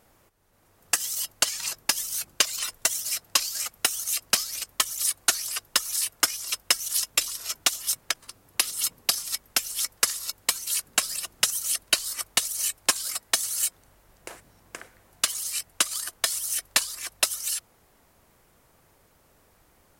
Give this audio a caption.
Viikate, teroitus, liippaus / Scythe, sharpening with a hone, whetstone, spit, a close sound
Viikatteen teroitusta hiomakivellä, liipalla, välillä sylkäisy. Lähiääni. Ulko.
Paikka/Place: Suomi / Finland
Aika/Date: 1978
Exterior, Field-recording, Finland, Finnish-Broadcasting-Company, Hiomakivi, Hone, Kovasin, Liipata, Liippa, Scythe, Sharpen, Soundfx, Suomi, Tehosteet, Teroittaa, Teroitus, Viikate, Whetstone, Yle, Yleisradio